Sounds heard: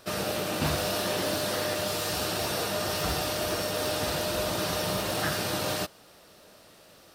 vacuum cleaner